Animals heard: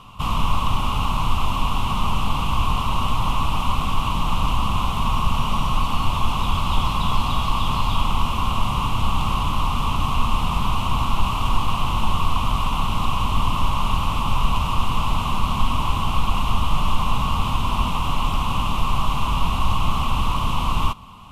Black-throated Green Warbler, Ovenbird